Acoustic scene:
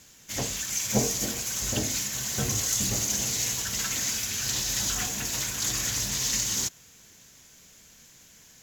kitchen